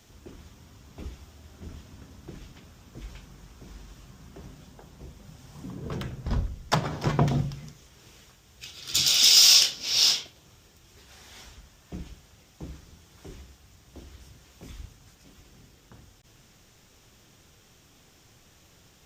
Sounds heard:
footsteps, window open close